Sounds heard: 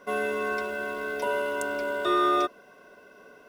tick-tock, clock, mechanisms